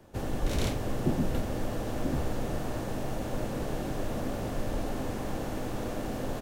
Indoor ambience at my house
homemade, indoor, field-recording, ambience